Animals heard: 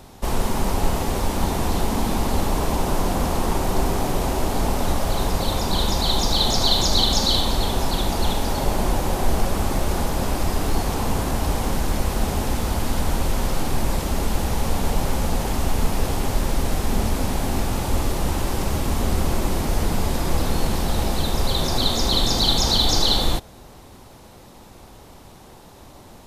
Black-throated Green Warbler, Ovenbird